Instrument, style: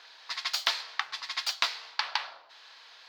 drum kit, funk